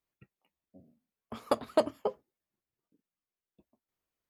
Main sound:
laughter